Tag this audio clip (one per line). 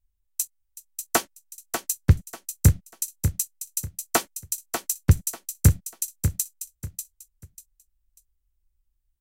80-BPM
drumloop
kick-hat-snare